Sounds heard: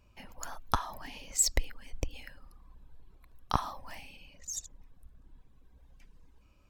whispering, human voice